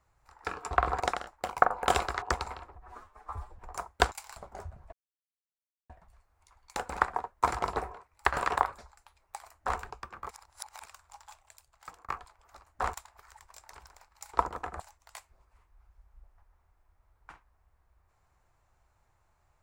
Throwing Pens
pens being thrown on table
pencil, throwing, fall, pen, pens, throw, falling